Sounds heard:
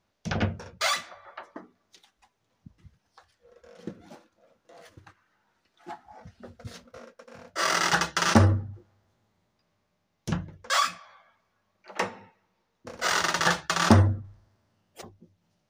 door open close, footsteps